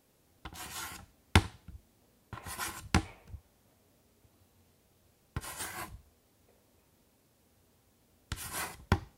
chalk on wooden slate
Gestures on a small blackboard with chalk. No full words, actually numbers from one to five and then some interrogation marks.
Recorded on a MixPre6 with a Samson C01.
blackboard, board, chalk, slate, wooden, writing